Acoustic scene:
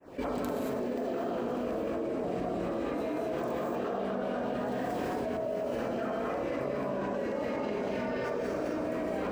subway station